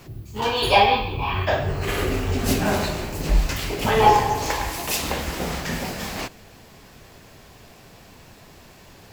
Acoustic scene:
elevator